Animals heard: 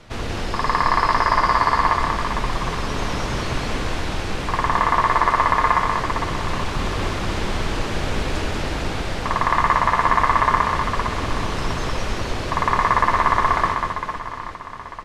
Hermit Warbler, Orange-crowned Warbler